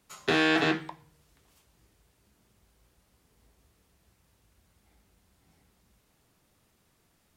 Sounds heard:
phone ringing